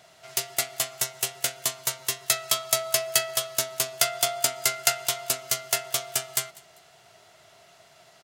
melodic string pluck